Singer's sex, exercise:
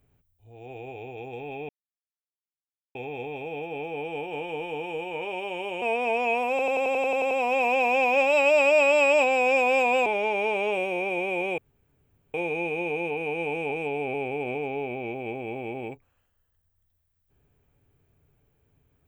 male, scales